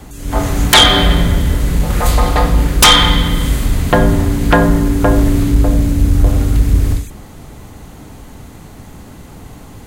Exploration of the handrail eco, that keeps up with the stairs. Sound produced with the touch of the finger touching with different duration and speed in the handrail.
handrail, public-space, field-recording